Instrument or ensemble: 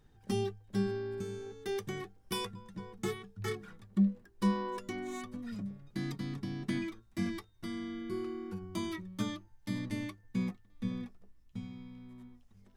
acoustic guitar